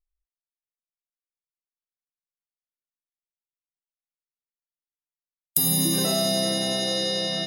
A 3 minute silent timer with 1 minute warning chime and harp strum at 3 minutes